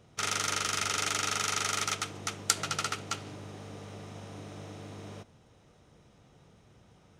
tools sondornova mixing 1
SONDOR NOVA, a high speed 35 mm. cinema projector, running in a film sound mixing session (Barcelona). Recorded with MD MZ-R30 & ECM-929LT microphone.
cinema-projector, projector